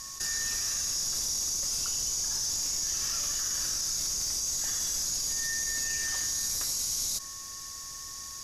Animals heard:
Cinereous Tinamou